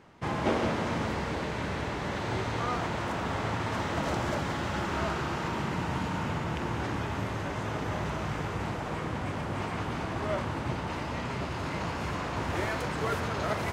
Louisville Downtown
Recorded at Jefferson Square Park. Recorded around 9am on 1/30/2018. Recorded with a Sound Devices MixPre-3 with two Rode NT5's in a X-Y setup.
cityscape, congestion, talking, ambient, Road, people, atmosphere, Public, Transportation, Street, trucks, design, Travel, Transport, Cars, Passing, field-recording, downtown, Traffic, Bus, walking, Louisville, sound, general-noise, soundscape, City, Kentucky, footsteps